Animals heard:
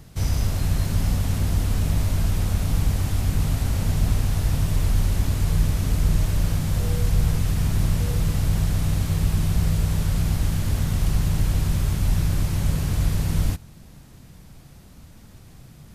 Black-throated Green Warbler, Mourning Dove